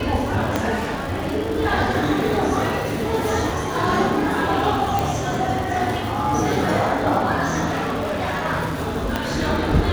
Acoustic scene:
crowded indoor